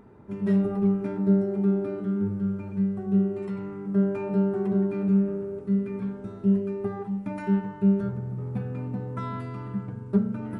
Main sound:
guitar